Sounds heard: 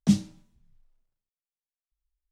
snare drum, drum, percussion, musical instrument, music